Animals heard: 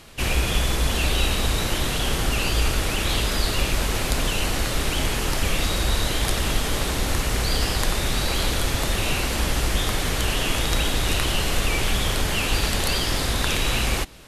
Eastern Wood-Pewee, Red-eyed Vireo, unidentified bird